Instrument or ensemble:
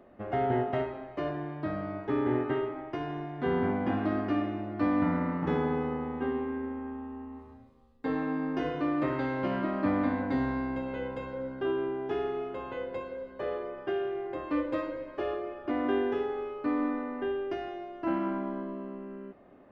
solo piano